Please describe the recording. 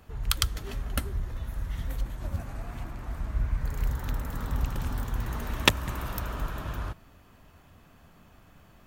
While biking across campus, I shift my gears and wait for traffic to pass as I coast down the road.